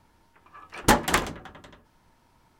A closet door, opening or closing. Recorded with Edirol R-1 & Sennheiser ME66.
close, closed, opened, opening, closet, closing, opens, closes